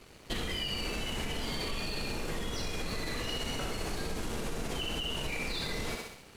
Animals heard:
Apapane